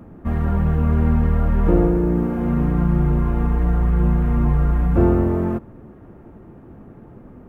Moody Piano/Strings Chord Progression